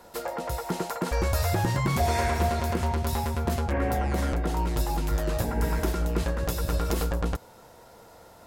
tilted synth dnb remix
DnB remix of Eroika´s "Tilted Synth 1 (140bpm)"
Jammed on the drums to this and added some synth and bassline stuff.
Drums recorded with one mic only(Rode NT1A)
THANK YOU Eroika for uploading so many great and inspiring sounds!!!
Breakbeat, 140bpm, Music, 424976, Uptempo, Drums, DnB, Synth, Electronic, Eroika, Remix